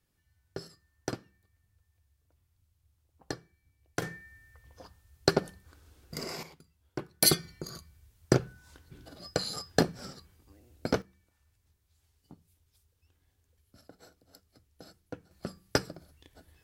Indoor Wine Glass Clink Various
Various wine glass clinking and noises.
clink, effect, foley, glass, indoor, kitchen, sfx, sound, sounddesign, utensils, wine